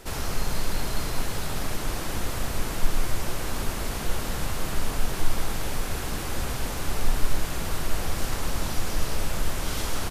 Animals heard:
Yellow-rumped Warbler